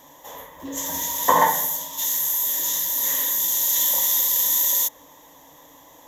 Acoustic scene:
restroom